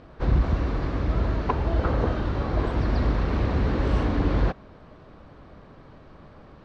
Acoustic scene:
street